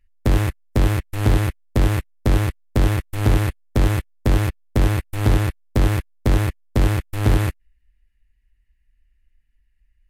Ritmo métrica binaria de 4 pulsos y 4 compases. El sonido agudo marca la síncopa.
Síncopa --> 9
Binary metric rhythm of 4 pulses and 4 compasses. The high sound marks the syncopation.
Syncope --> 9